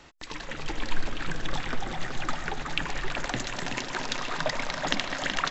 swamp-out time
in the chill-caves on swamp-planet Zurgle
bubbles, swamp